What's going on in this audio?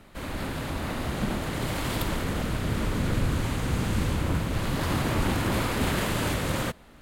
Quiet day, close recording of the breaking waves.